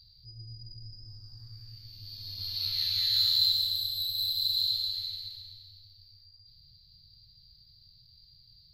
sci fi
A strange spacy sci-fi sort of sound - part of my Strange and Sci-fi 2 pack which aims to provide sounds for use as backgrounds to music, film, animation, or even games
ambience, atmosphere, boom, cinematic, city, dark, drum, electro, music, percussion, processed, rumble, sci-fi, space, synth